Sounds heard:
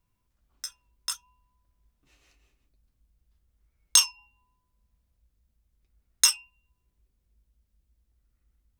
chink and clink, glass